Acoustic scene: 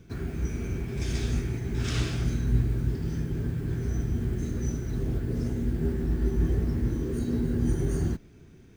residential area